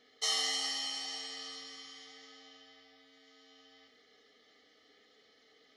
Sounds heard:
hi-hat, cymbal, percussion, musical instrument, music